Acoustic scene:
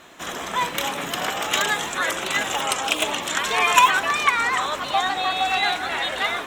park